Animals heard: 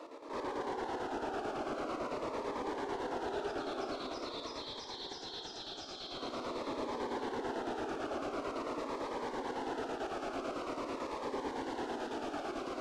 Ovenbird